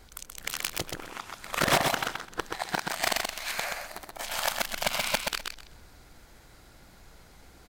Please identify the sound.
Ice 10 - reverse
Derived From a Wildtrack whilst recording some ambiences
BREAK, cold, crack, effect, field-recording, foot, footstep, freeze, frost, frozen, ice, snow, sound, step, walk, winter